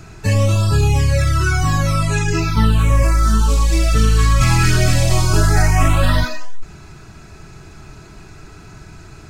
southern synth rap loop
Im more into making Northern HipHop Beats. Here is an old clip of what was an attempt to create southern rap.
loop, rap, hiphop, Synth, southern, music, keyboard